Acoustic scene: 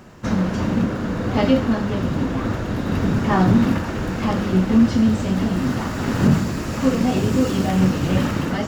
bus